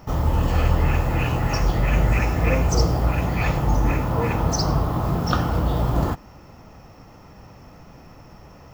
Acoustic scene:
residential area